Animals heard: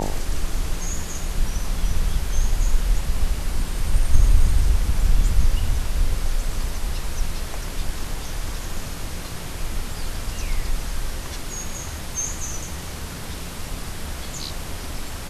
Rufous-tailed Hummingbird